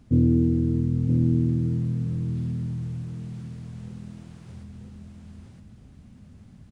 flo x regis cb E1
E1 on my friend Regis Nesti's contrabass, recorded with an iphone.
contrabass, contrebasse, doublebass, iphone-recording, upright-bass